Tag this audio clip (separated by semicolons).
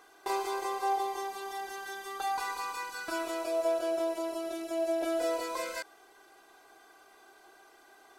electronica; high; synth; thin